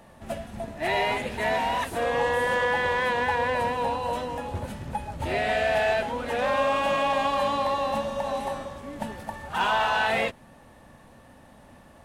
evangelicos 01 - hay poder (cancion)
Evangelicos cantando y proclamando en Plaza de Armas, Santiago de Chile, 6 de Julio 2011.
Gospel singers in Plaza de Armas, Santiago of Chile.